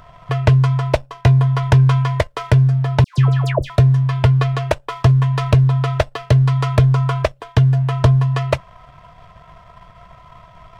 Rpeople Percussion4
Hand Percussion 4
rhythms, hand-percussion